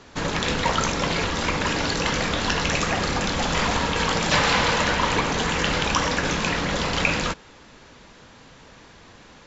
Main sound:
pump